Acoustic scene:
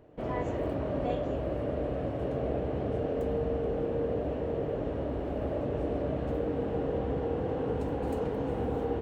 subway